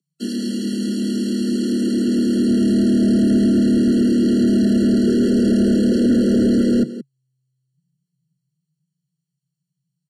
auto Prius ext engine pull up idle stop long shut off start pull away slow various pieces
auto, away, engine, ext, idle, long, off, Prius, pull, shut, slow, start, stop, up